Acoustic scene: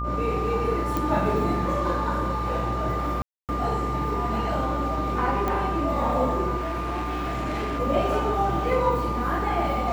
crowded indoor